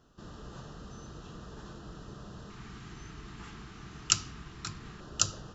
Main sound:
valve